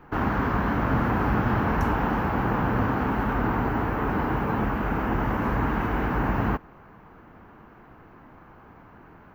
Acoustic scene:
street